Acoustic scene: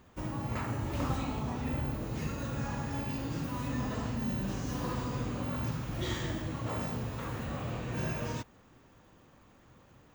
cafe